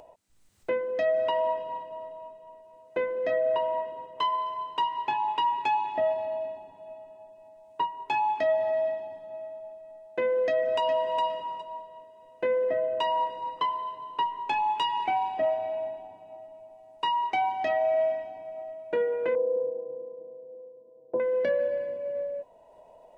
relaxation music #20
Relaxation Music for multiple purposes created by using a synthesizer and recorded with Magix studio.
relaxation, meditative, meditation, harp, relaxing, slow